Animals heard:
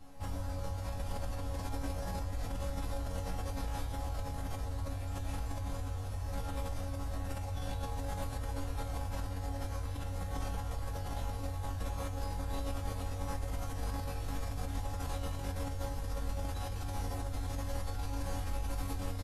Red-eyed Vireo